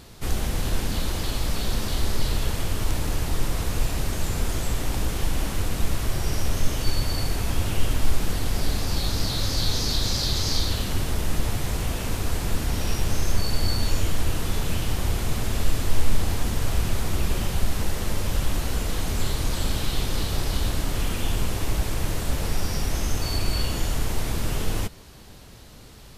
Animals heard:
Black-throated Green Warbler, Blackburnian Warbler, Ovenbird